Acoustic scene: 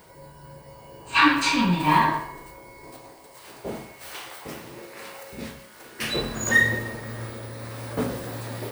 elevator